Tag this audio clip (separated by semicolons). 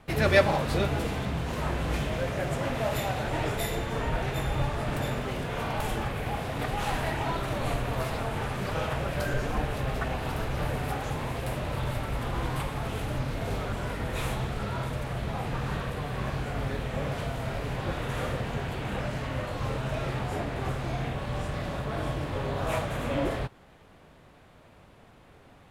chatter; crowd; market; people; talking; voices; walla